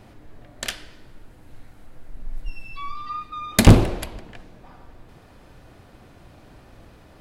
toilet entry door
Low, mid, and high frequencies sound obtained by recording the entry door opening, squeack, and closing.
UPF-CS13, bathroom, campus-upf, door, entry, toilet